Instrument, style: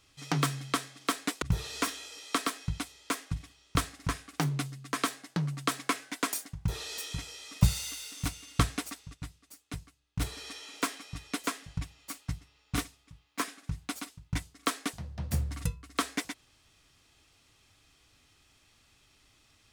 drum kit, neworleans